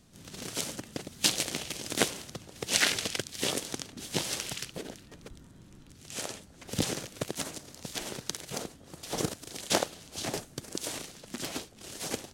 Walk in snow
Walking in crispy snow. Various versions.